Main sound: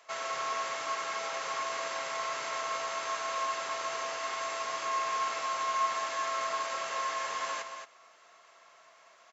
fan